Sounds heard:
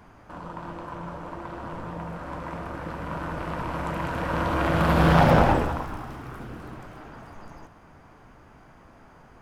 motor vehicle (road), vehicle